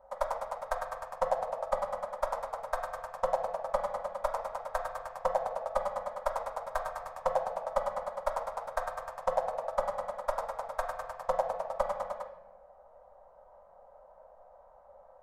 Drum Loop Solo Clap - 119 Bpm
bpm, 119, solo, loop, clap